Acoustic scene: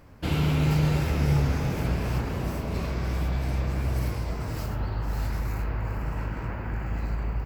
street